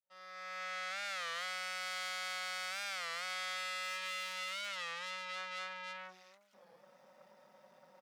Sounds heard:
wind instrument and woodwind instrument, musical instrument, music